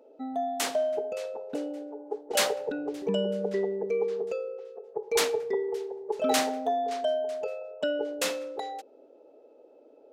Cminor ballad (80pbm)
ballad, loop, loopable, melody, piano, sample